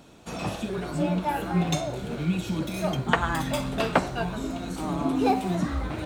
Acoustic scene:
crowded indoor